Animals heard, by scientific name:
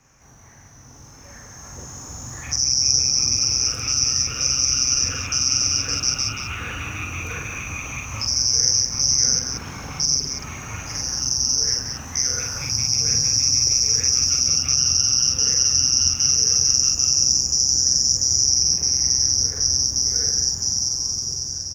Svercus palmetorum